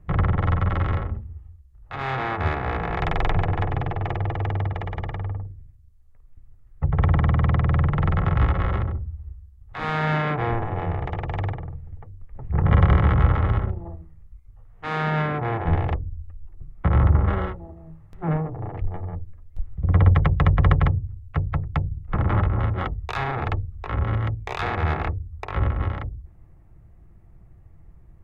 Creaky Garden Door 2
Creaky Garden Door recorded with sound devices 722 and jez riley french contact microphones.